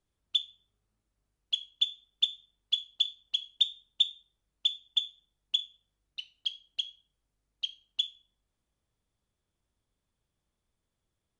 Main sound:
bird chirp